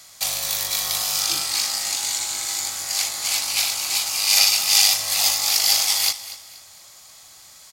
Electic Shaving
Recording: Tascam DR-1